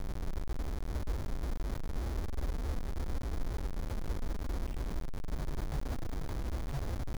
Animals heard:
Eastern Phoebe, Hairy Woodpecker, Red-eyed Vireo, Scarlet Tanager